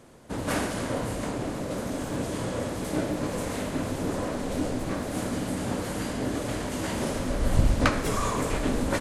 ENG: Recording sample recorder Olympus DM-3. Recorded during a trip between the four subway stations in Warsaw Arsenal, Swietokrzyska, Centrum, Politechnika. at the end of the recording you can hear noise associated with the blowing of the wind.
PL: Nagranie próbki dyktafonu DM-3 Olympus. Nagrane podczas podróży pomiędzy czterema stacjami metra w Warszawie: Arsenał, Świętokrzyska, Centrum, Politechnika. pod koniec nagrania słychać zakłócenia związane z wiejącym wiatrem